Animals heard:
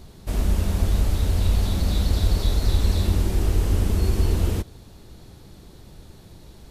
Black-throated Green Warbler, Ovenbird